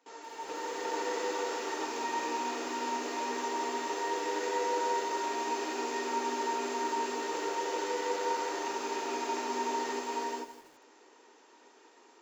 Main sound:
slide rail